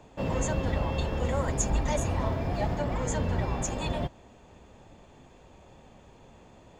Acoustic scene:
car